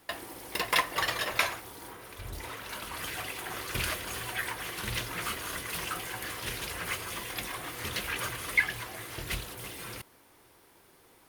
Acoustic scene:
kitchen